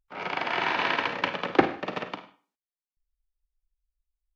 Floor cracking sound